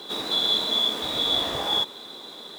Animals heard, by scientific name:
Oecanthus pellucens